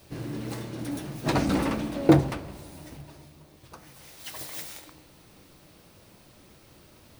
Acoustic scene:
elevator